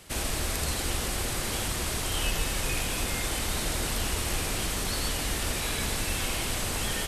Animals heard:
Eastern Wood-Pewee, unidentified bird